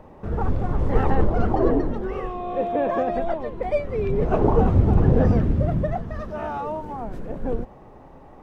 fireball excerpt
Recording of a coaster's final cycle. The fireball, recorded at the Okeechobee County Fair. Yup, My brother is definitely a ... You get the idea.
music, talk, winds, talking, velosity, speak, wind, speech, cough